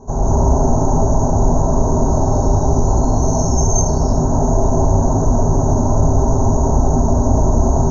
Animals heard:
Black-throated Green Warbler, Brown Creeper, Ovenbird